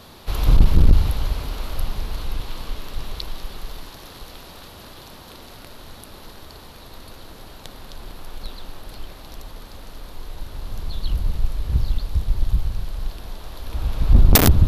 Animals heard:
Eurasian Skylark